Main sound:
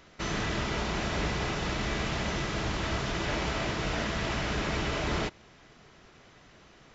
fan